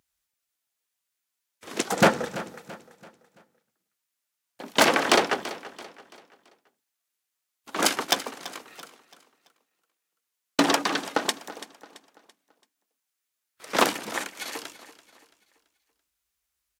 Wood impacts
wood, impact, impacts, hit, wooden